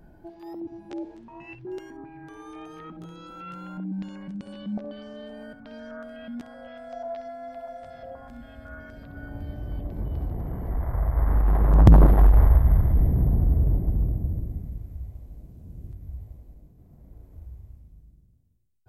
Big Bang pitchup
Winding up to a cosmic explosion with some interesting stereo imaging.
bang, cosmic, explosion